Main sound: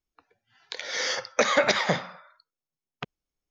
cough